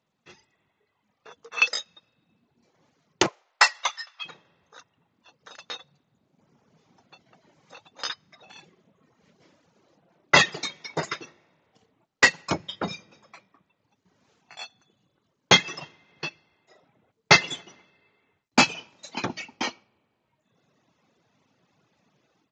Throwing away glass bottles in a plastic glass trash container in a quiet courtyard.
bottle, bottles, break, breaking, container, echo, echoing, garbage, glass, junk, recycling, shards, shatter, shattered, smash, smashing, throw-glass, throwing-glass, trash